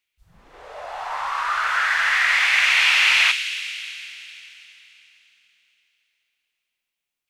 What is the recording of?
white noise-fx
fx, sounddesign, white-noise